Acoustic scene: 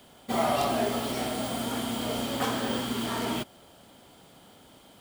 cafe